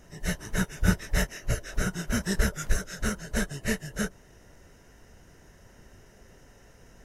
Male Fast Breathing 01
fast, human